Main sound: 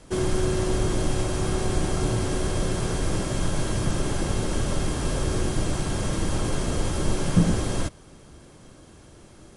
piano